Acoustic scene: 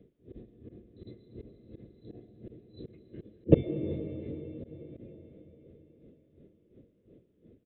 kitchen